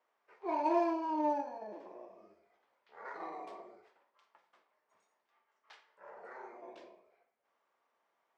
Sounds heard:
dog, domestic animals and pets, animal